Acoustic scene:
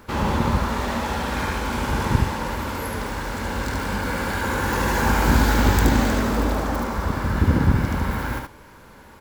street